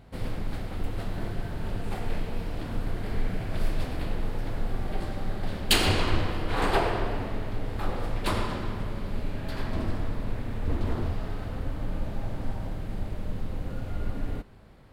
Hallway of University in silence
Hallway of the university silently, only listens the sound of a door that is opened accompanied of a few steps. There are no dialogs.
Interior of Gandía's Universidad Politécnica.
Recorded with headword binaural microphones Soundman OKM
university, noise, field-recording, atmosphere, hallway, background, stereo, ambience, silence, ambient, door, binaural